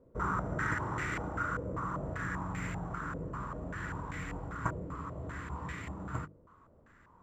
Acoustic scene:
street